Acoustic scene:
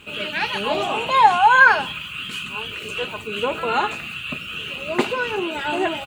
park